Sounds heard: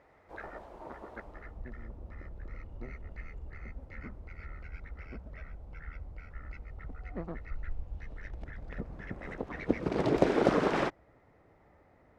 fowl, livestock and farm animals and working animals, animal